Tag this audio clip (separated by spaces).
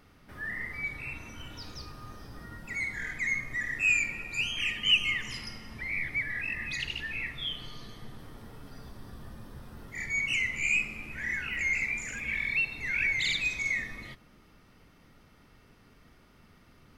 recording birds field